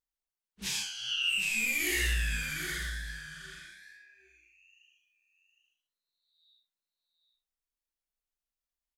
STING, HI TO LOW. Outer world sound effect produced using the excellent 'KtGranulator' vst effect by Koen of smartelectronix.